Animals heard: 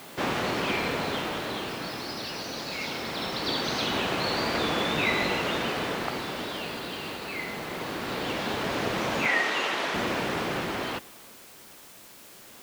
Chestnut-sided Warbler, Eastern Wood pewee, Ovenbird, Pine Warbler, Red-eyed Vireo, Veery